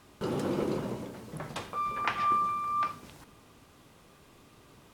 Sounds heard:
sliding door, door, domestic sounds and home sounds